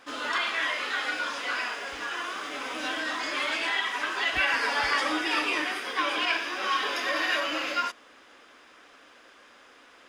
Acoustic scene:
restaurant